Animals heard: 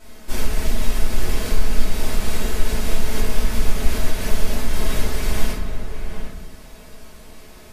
Black-throated Green Warbler